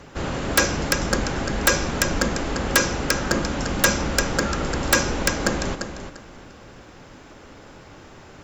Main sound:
valve